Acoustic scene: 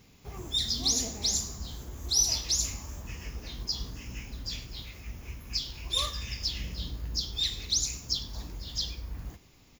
park